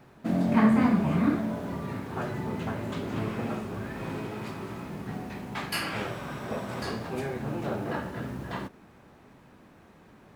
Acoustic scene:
cafe